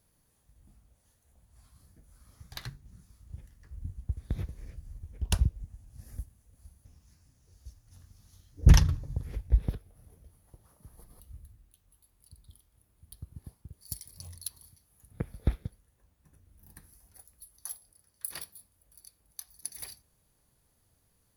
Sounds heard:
door open close, keychain